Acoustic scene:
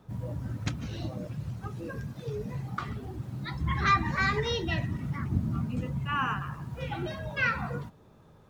residential area